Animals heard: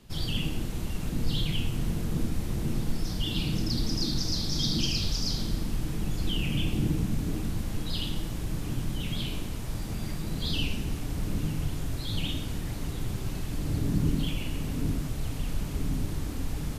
Ovenbird, Red-eyed Vireo